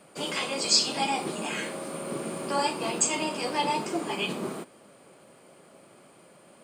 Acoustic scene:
subway